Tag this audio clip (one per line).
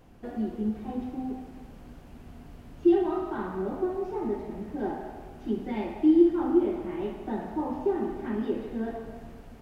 train
singapore
mandarin
mrt
malay
last-train
tamil
english
indian
chinese